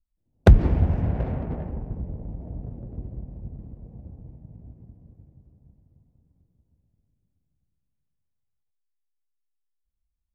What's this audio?
huge explosion in distance
Made in ableton live. Layered together out of various explosions sounds and a kick drum. One sound layer ran through a guitar amp for distortion. Low-fi-ish.
dynamite, firearm, grenade, detonation, explosion, explode, war, military, battle, explosive, bomb